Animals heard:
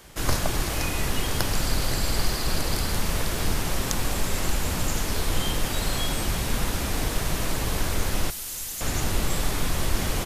Black-capped Chickadee, Golden-crowned Kinglet, Hermit Thrush, Pine Warbler